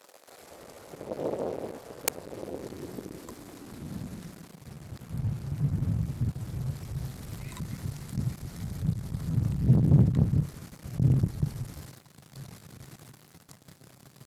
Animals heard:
Mallard